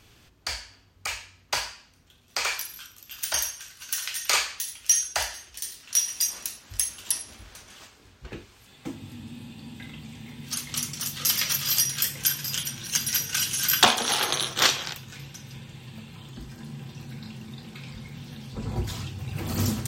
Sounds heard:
keychain, light switch, running water